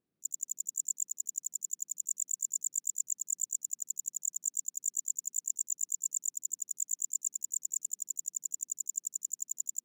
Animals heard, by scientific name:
Gryllodes sigillatus